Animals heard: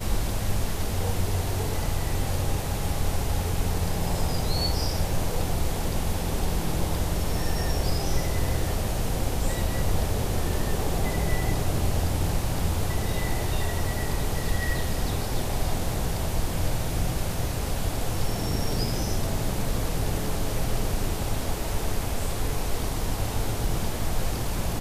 Black-throated Green Warbler, Blue Jay, Ovenbird